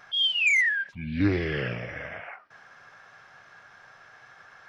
MISSION SUCCESS!
Mission, Win